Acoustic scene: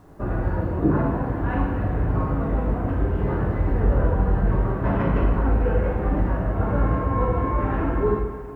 cafe